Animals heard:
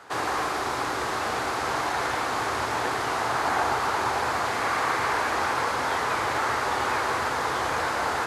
Northern Cardinal